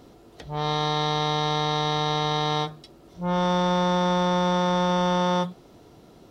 I sampled a small Magnus Chord organ. It's an electric instrument with a wind blower and the sound of an accordeon. First in the file are two sets of chords: first major, then minor. Followed by single tones, every 3 notes. With these it's simple to DIY a sample instrument for your favorite sequencer.